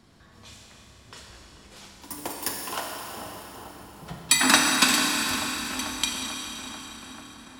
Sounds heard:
cutlery dishes, footsteps